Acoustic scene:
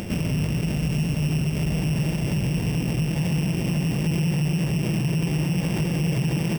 subway